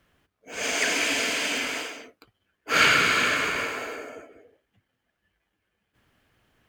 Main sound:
sigh